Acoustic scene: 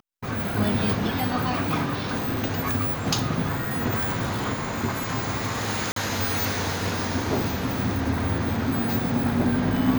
bus